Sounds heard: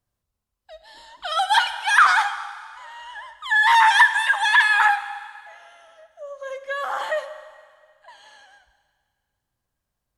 human voice